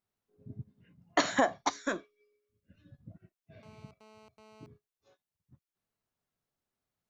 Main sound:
cough